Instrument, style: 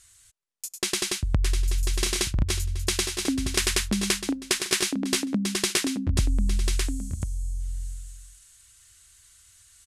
drum kit, hiphop